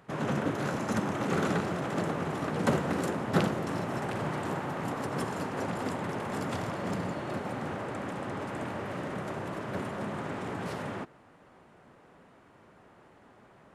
Field recording of Times Square in New York City recorded at 6 AM on a Saturday morning. The recorder is situated in the center of Times Square, some cars (mostly taxis) are underway, some (very few) people as well, cleaners and a team of subway construction workers are on the scene.
Recording was conducted in March 2012 with a Zoom H2, mics set to 90° dispersion.
ambience, ambient, atmosphere, cars, city, field-recording, mid-range, morning, New-York, noise, NY, people, soundscape, street, Times-Square, traffic